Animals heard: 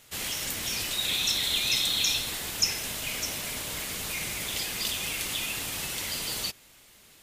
Chestnut-throated Apalis